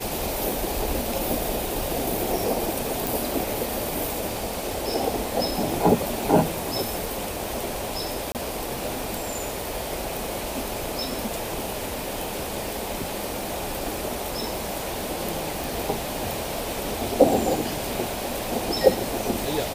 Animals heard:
Cinnamon-chested Bee-eater